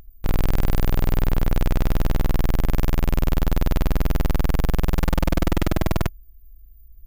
check your volume! Some of the sounds in this pack are loud and uncomfortable.
A collection of weird and sometimes frightening glitchy sounds and drones.
This was created by importing a bmp file into audacity as raw data.
background, data, distortion, drone, electricity, feedback, glitch, inteference, machine, noise, power, raw, static